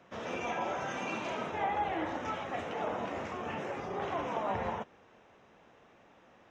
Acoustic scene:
crowded indoor